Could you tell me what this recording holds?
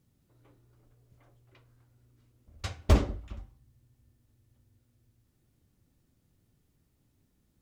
Closing Bathroom Door
Bathroom, Closing, Door